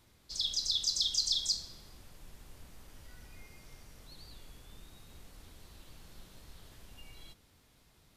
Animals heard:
Eastern Wood pewee, Ovenbird, Pine Warbler, Wood Thrush